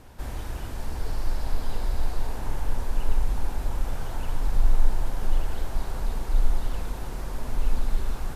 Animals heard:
Ovenbird, Pine Warbler, Red-eyed Vireo